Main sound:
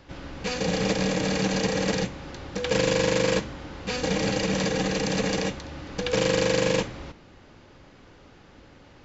slide rail